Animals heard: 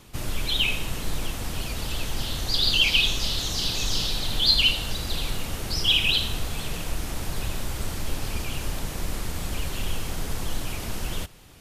Ovenbird, Red-eyed Vireo